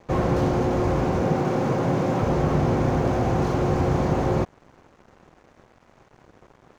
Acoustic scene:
subway